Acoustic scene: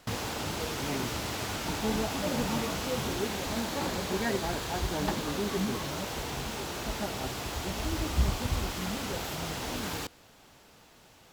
park